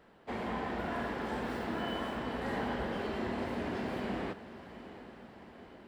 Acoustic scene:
subway station